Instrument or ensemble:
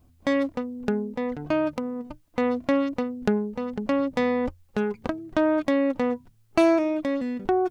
acoustic guitar